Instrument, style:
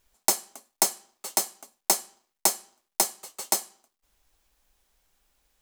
drum kit, hiphop